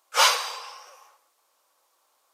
Guy letting out a sharp, nervous breath of air
POOOOOOOOOH. Someone's psyching themselves up to do something they REALLY don't want to do.